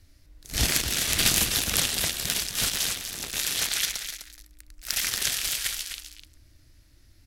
Crumpling plastic sheet
Crumpling a plastic sheet.
{"fr":"Feuille de plastique chiffonée 1","desc":"Froisser une feuille plastifiée.","tags":"feuille plastique plastifée froisée chiffonée"}
crumpling, sheet, manipulation, plastic